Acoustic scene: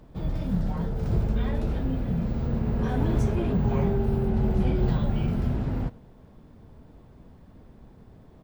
bus